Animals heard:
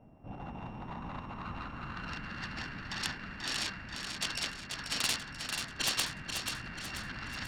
Red-faced Crombec, White-browed Sparrow-Weaver